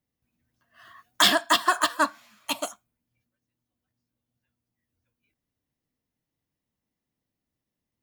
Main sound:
cough